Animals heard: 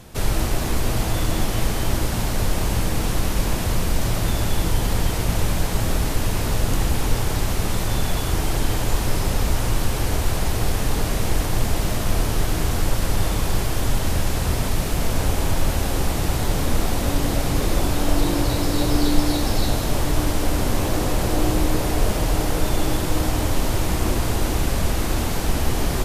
Black-capped Chickadee, Ovenbird